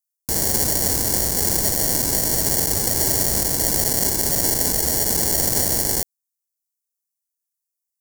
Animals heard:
Red-eyed Vireo